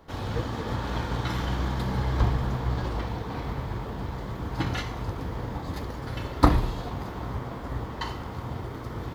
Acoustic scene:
residential area